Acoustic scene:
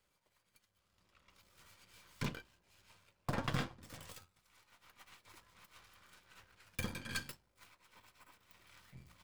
kitchen